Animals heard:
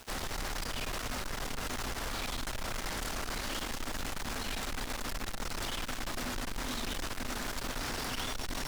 Black-throated Green Warbler, Red-eyed Vireo